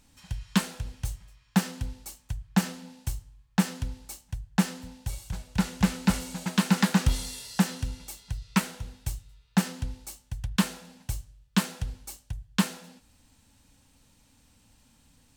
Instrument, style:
drum kit, rock